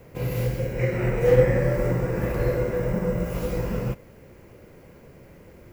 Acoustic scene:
elevator